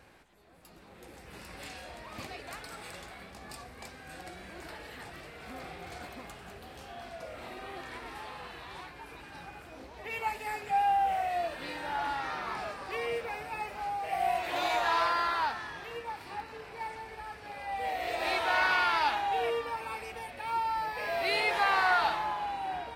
San Miguel de Allende, Gto, Mexico. September 16th, 2017.
Binaural recording Zoom H4. Microphones: SoundProfessionals
Ambience, Binaural, field-recording, Recording